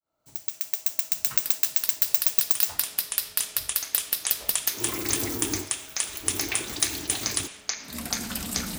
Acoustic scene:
kitchen